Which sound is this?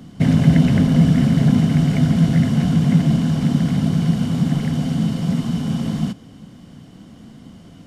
Kettle Boiling
The sound of a kettle coming to the boil and clicking off.